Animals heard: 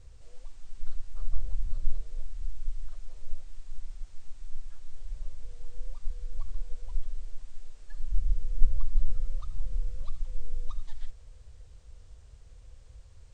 Hawaiian Petrel